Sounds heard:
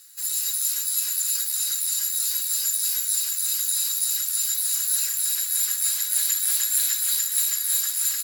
tools